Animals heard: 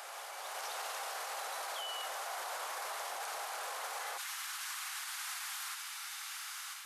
Red-winged Blackbird